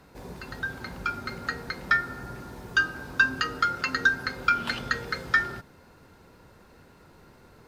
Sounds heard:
keyboard typing, phone ringing